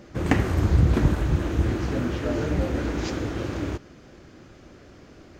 Patrimonio quinta de Bolivar-Toma 6-Evelyn Robayo-Natalia Niño - 25:02:20 10.17
Toma combinada a dos micrófonos al rededor de la quinta de Bolivar en la ciudad Bogotá. Para la realización de estas tomas se utilizó un teléfono celular Samgung galaxy A10 y Moto G5. Este trabajo fue realizado dentro del marco de la clase de patrimonio del programa de música, facultad de artes de la Universidad Antonio Nariño 2020 I. Este grupo está conformado por los estudiantes Natalia Niño, Evelyn Robayo, Daniel Castro, David Cárdenas y el profesor David Carrascal.
soundscape, paisajesonoro, artesonoro